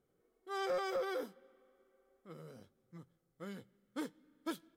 Dungeon of a asylum
Voices I made for a school project.